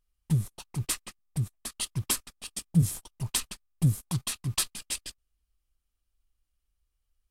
Beat box 98BPM 02 mono
A lofi beatbox percussion loop at 98 BPM.
89BMP, 98-BPM, beatboxing, drums, lofi, loop, mono, percussion, rhythm